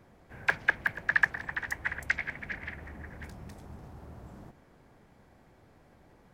stones on thin ice
Small stones were thrown onto the surface of a frozen pond with very thin ice. Recorded Dec. 2011, near Minneapolis, MN with a Zoom H2.
At times, there are 2 construction guys talking in the distance.